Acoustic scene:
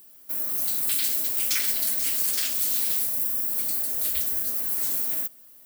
restroom